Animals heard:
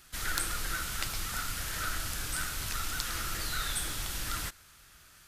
American Crow, Red-winged Blackbird